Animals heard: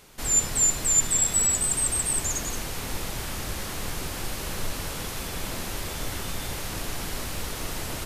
Golden-crowned Kinglet, Mountain Chickadee